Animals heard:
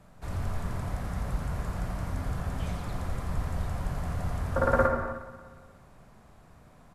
unidentified bird